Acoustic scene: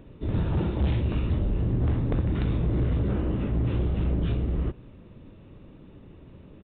elevator